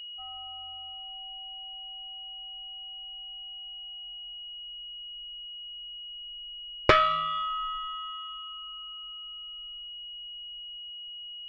Metallic tray hits 2
Hitting another metallic tray several times. A more sturdy/dry sound with less hang time. The sound is reminiscent of a thick bell or gong.
Mic: Schoeps C-MIT 5
gongs, clangs, dry, metallic